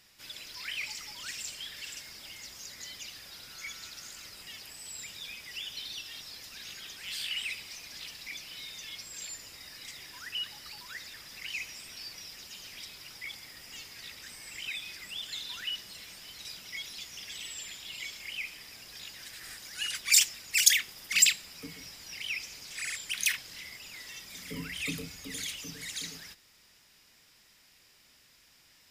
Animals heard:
White-browed Sparrow-Weaver